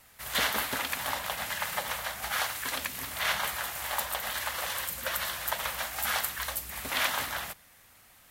Maquinaria Fondo
foley sound of gears
rocks, chains, Foley, machine